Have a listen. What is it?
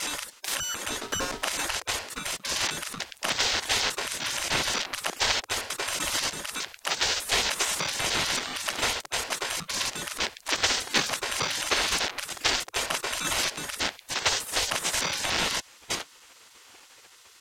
Circuit bent drum sounds 2
Circuit bent Casio MT-260 with added patchbay producing unusual drum patterns and glitches.